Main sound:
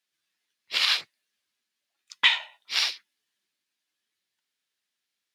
sniff